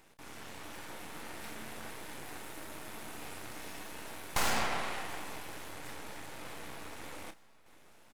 Sound of hydraulic lifter (Jungheinrich) go back - down.